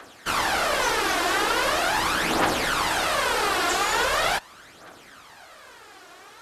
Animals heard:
Rufous-capped Warbler